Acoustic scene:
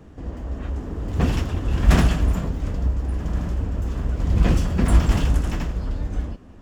bus